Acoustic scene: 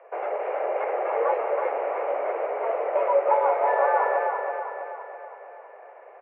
bus